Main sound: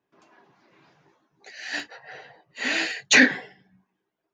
sneeze